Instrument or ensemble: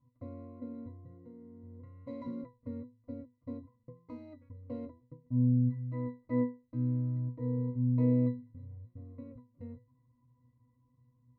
acoustic guitar